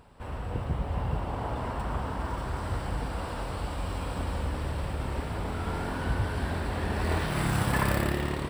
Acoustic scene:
street